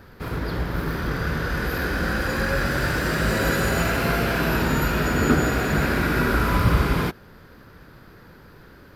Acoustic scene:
street